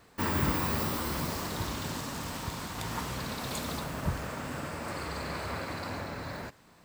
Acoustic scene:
street